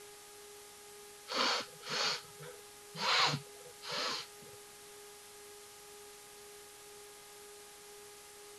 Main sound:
sniff